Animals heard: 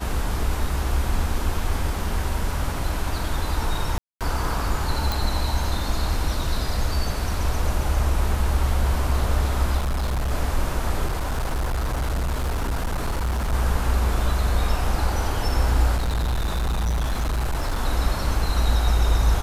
Ovenbird, Winter Wren